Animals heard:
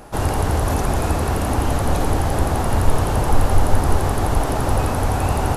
Tufted Titmouse